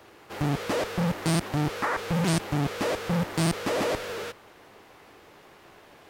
Elek Perc Loop 003 Var9 Assembled
In this recording session the Mute Synth 2 produced several glitched loops and quasi-loops. Sounded like it was trying to get this rhithm out but never managing to get it quite right.
I gave it a little hand by re-arranging one of the quasi-loops into this loop using Audacity.